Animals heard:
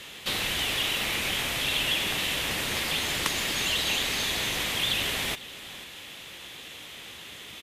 Black-and-white Warbler, Ovenbird, Red-eyed Vireo